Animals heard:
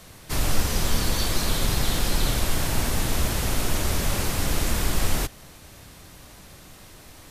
Blackburnian Warbler, Ovenbird